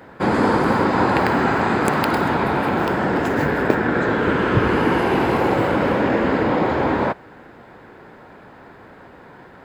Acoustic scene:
street